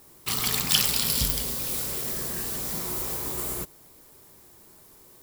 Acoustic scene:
restroom